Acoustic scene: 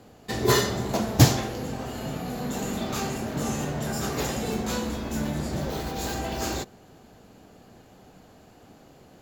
cafe